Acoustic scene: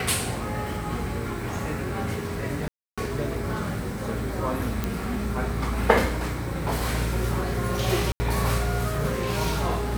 cafe